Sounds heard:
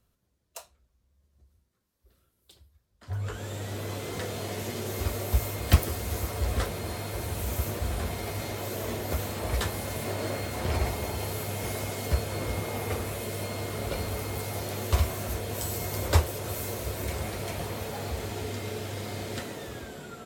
light switch, vacuum cleaner